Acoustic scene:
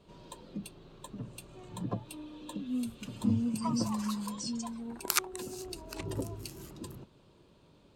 car